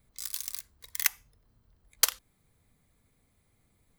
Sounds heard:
camera, mechanisms